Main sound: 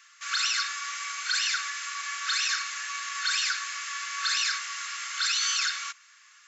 slide rail